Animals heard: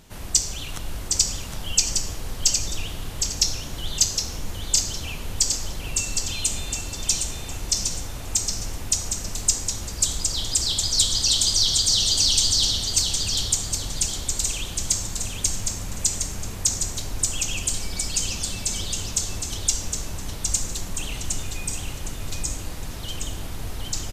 Chestnut-sided Warbler, Eastern Chipmunk, Hermit Thrush, Ovenbird, Red-eyed Vireo